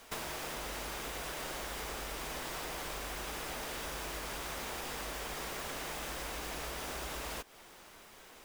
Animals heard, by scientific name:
Chorthippus vagans